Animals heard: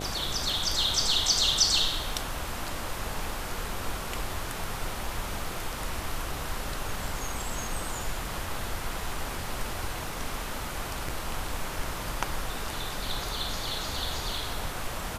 Blackburnian Warbler, Ovenbird